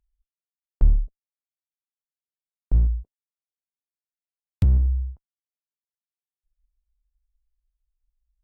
several kicks made in BLOK modular
kick, synth